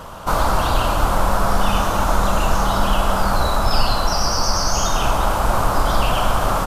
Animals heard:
Black-throated Blue Warbler, Northern Parula, Red-eyed Vireo